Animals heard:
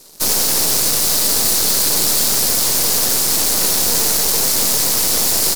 Yellow-rumped Warbler